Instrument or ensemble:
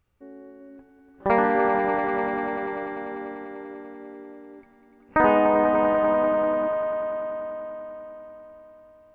electric guitar